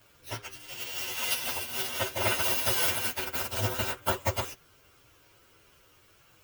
Freezer Ice Scrape Knife 13
Scraping freezer ice with a knife